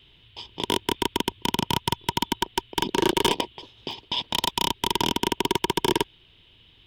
piezo friction
friction with a piezo transducer